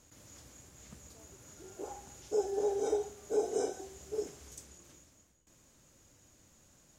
Howler Monkey call on the Yucatan Peninsula
This is the sound of a male Howler monkey calling to other monkey's in the jungle of Mexico's Yucatan Peninsula
Yucatan-Peninsula, Howler-monkey, Yucatan, Mexico, monkey